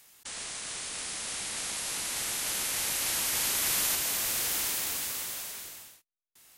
Longer simple noise rise created and edited on an old version of Audacity